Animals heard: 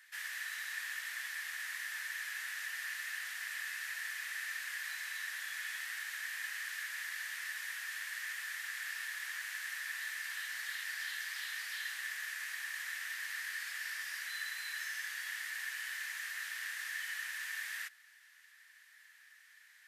Black-capped Chickadee, Black-throated Green Warbler, Ovenbird